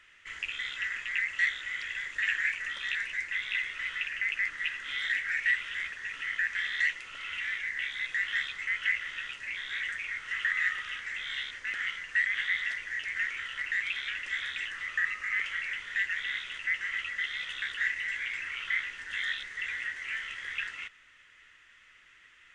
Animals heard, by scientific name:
Boana bischoffi, Dendropsophus nahdereri, Scinax perereca, Sphaenorhynchus surdus